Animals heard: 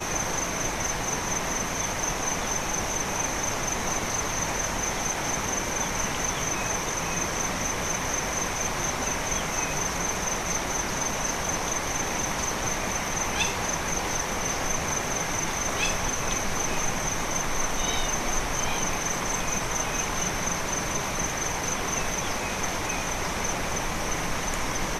Hamerkop